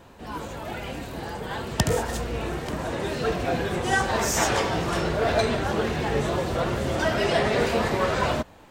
Busy Dinner in the Street Conversation sounds in Lisbon Portugal
Recorded this from my 2nd floor balcony in Lisbon, Portugal. It closely overlooked a small street in which restaurants had set up outside dining. Many people were out this evening, eating, talking and laughing.
Dinner, night, conversation, Lisbon, nighttime, balcony, outside, laughing, plates, Portugal, talking, busy, street, silverware